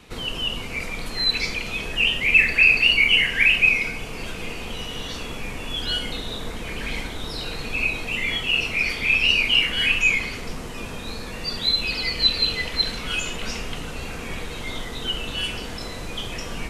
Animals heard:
Apapane, Hawaii Akepa, Hawaii Amakihi, Iiwi, Omao, Red-billed Leiothrix